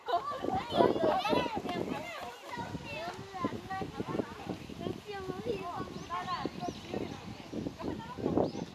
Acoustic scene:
residential area